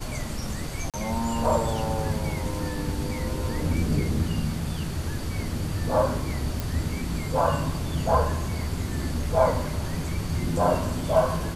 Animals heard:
Chestnut-capped Brushfinch, Yellow-backed Oriole